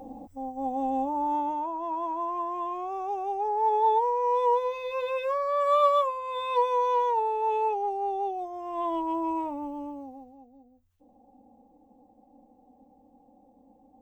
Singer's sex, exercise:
male, scales